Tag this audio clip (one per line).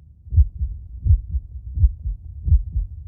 stethoscope
human
panic